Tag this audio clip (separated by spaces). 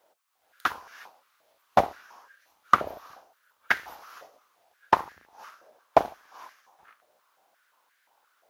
Hitting some impact beating one Hit